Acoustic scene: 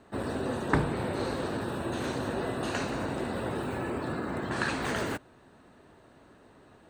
park